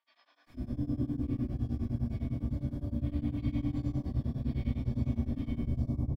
Tuuli sähkölangoissa / Wind humming and howling in the electric wires, cables, power line, metal tinkling
Voimalinja, sähkölinja, kaapelit soivat, humisevat tuulessa, metallin kilinää.
Paikka/Place: Suomi / Finland / Nurmijärvi
Aika/Date: 14.10.1987